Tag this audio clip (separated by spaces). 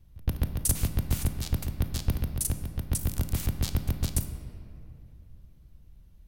electronic noise